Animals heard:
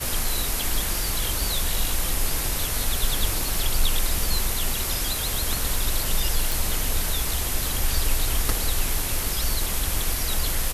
Eurasian Skylark